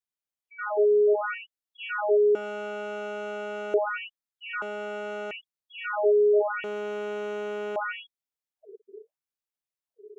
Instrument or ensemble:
alto saxophone